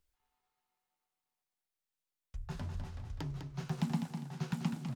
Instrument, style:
drum kit, pop